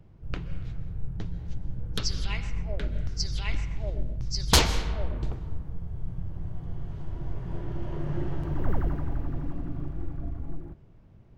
MAZZOTTA Pauline 2020 2021 Hangar
I used the same sound of elevator but changed the height and level, I really wanted to put forward the mechanical noise it makes. The alarm is a tone generated on Audacity and repeated with a fade in and fade out. I put a brownian noise for the background, the mechanical sound we hear is me, closing my shutters. I change the speed and the bass and add some reverb.
The voice we hear after the mechanical noise is a record of my bluetooth headphones, it is used as an error message.
We also hear the sound of a spaceship approching,I create this on a stereo channel so we can get the impression that the spaceship is going by the character. It also shoot laser beams which are made out of a generate sound with change of speed and vocoder.